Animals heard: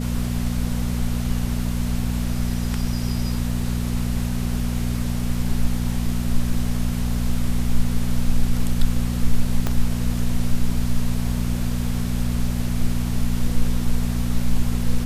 Mourning Dove, Yellow-rumped Warbler